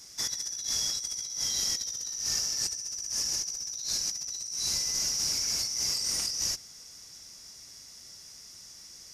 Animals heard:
Amazonian Barred-Woodcreeper, Amazonian Grosbeak, Black-faced Antthrush, Elegant Woodcreeper, Little Tinamou, Thrush-like Wren